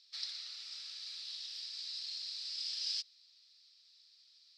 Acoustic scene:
car